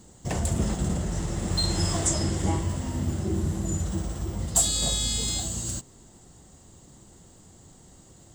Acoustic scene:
bus